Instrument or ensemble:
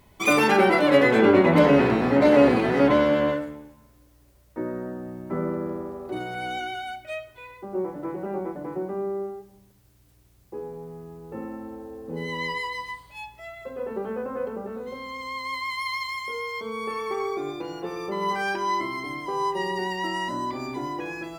accompanied violin